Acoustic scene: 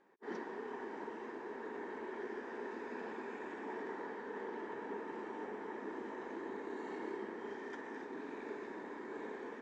street